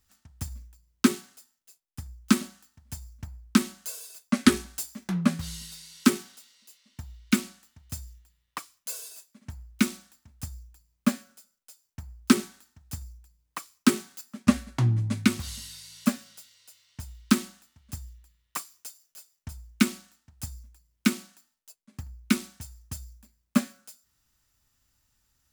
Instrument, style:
drum kit, soul